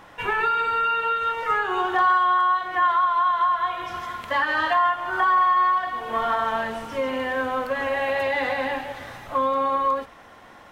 National anthem plays in baseball stadium, spectator yells "For our soldiers!" in background.